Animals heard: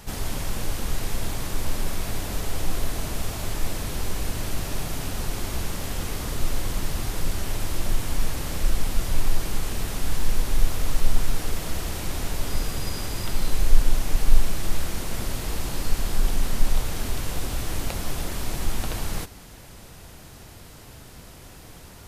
Black-throated Green Warbler